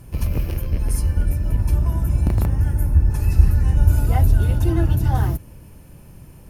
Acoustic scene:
car